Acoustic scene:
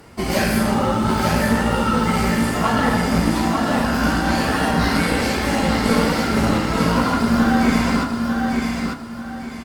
cafe